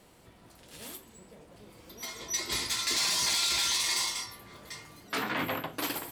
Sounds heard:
coin (dropping), bell, domestic sounds and home sounds